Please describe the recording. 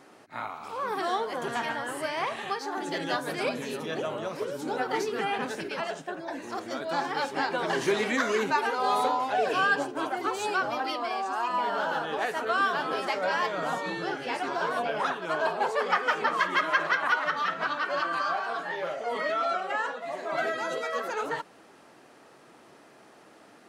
Interior vocal (French) ambiences: party on!
walla, party, vocal-ambiences